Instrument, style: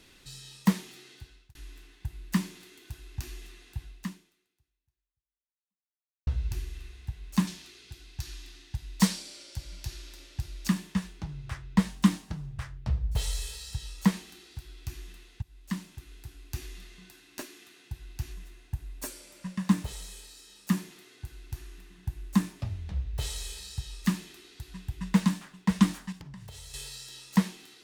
drum kit, blues